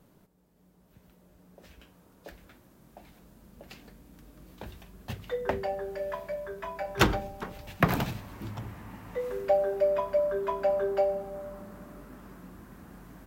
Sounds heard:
footsteps, phone ringing, window open close